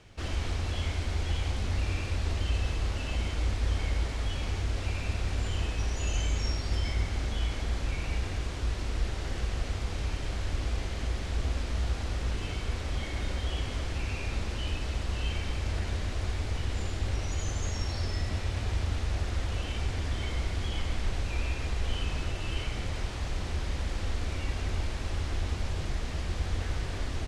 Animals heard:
American Robin, Brown Creeper